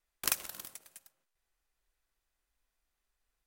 Metal Cracking
Glitchy cracking metallic sounds, can be used as hi-hats or many other things ;).
cracking, cracks, electric, electrical, glitch, glitched, glitches, glitching, hi-hat, hi-hats, idm, iron, metal, metallic, noise, rhythm, ripped, ripping, rips, spark, sparking, sparks